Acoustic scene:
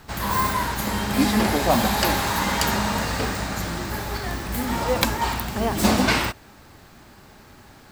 restaurant